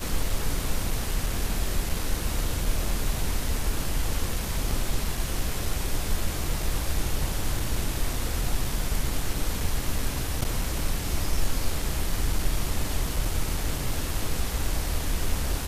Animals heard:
Magnolia Warbler